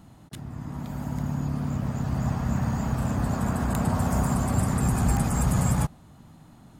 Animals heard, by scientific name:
Microcentrum rhombifolium